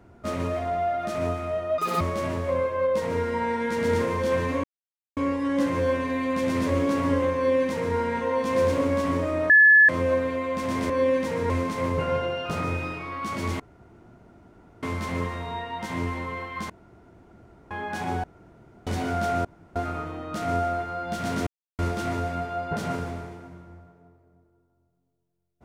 Path of a Warrior (Remake)
Ost, Game, Anime, Sound, Movie, Soundtrack